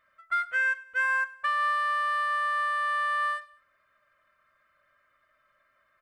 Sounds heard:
harmonica, musical instrument, music